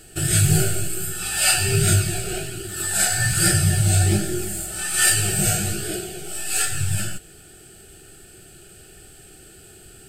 Spasmodic Rhythm Machine
Different sounds mixed together.
A part of a percussion loop with a very special treatment...
Turn, Zarb, Slice